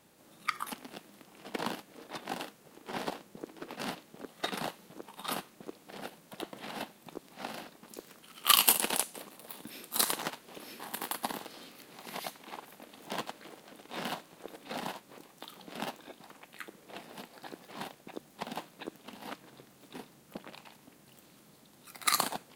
Chips Eating Crunching Binaural Sounds
Try eating something softer while listening to this. It's a mindfuck. The brain is telling that the food is soft and crunchy at the same time. Swallowing is also difficult since it probably relies on sound more than tactile tongue signals with the food.